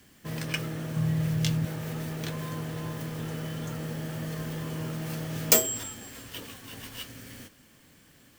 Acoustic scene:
kitchen